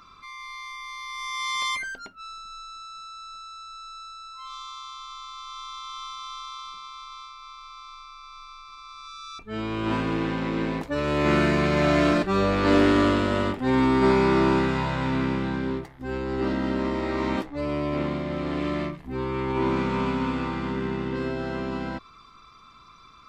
accordion melody 17
accordion studio recording
accordion, melody, recording